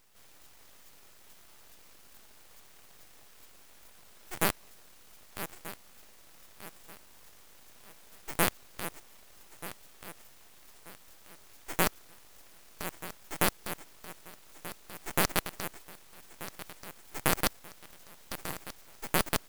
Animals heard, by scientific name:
Incertana incerta